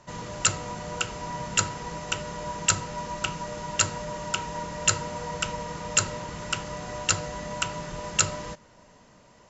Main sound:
valve